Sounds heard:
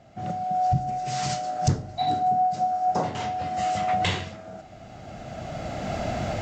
bell ringing, footsteps